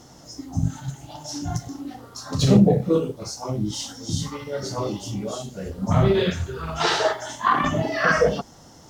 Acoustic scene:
crowded indoor